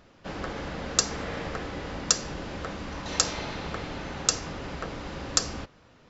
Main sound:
valve